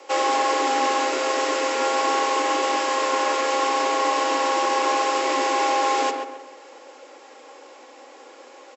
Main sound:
fan